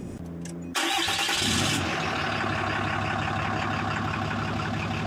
Truck-Diesel 07Dodge Start
Truck-Diesel, Start, 07Dodge